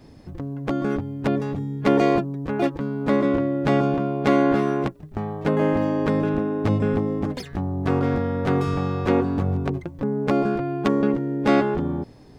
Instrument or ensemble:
acoustic guitar